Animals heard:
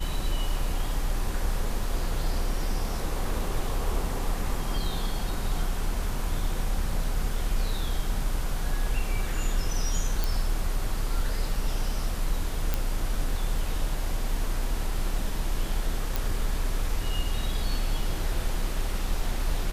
Brown Creeper, Hermit Thrush, Northern Parula, Red-winged Blackbird